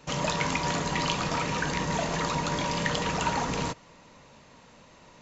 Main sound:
pump